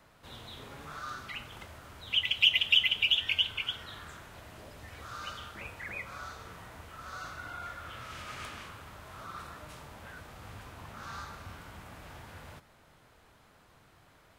backyard birds crows left distant sparse people activity and light traffic and crackly twiggy stuff end Mbale, Uganda, Africa 2016
backyard, birds, Africa, Uganda, crows